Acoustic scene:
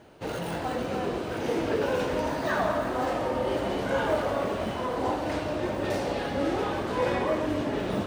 crowded indoor